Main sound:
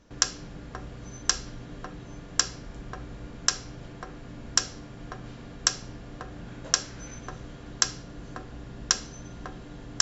valve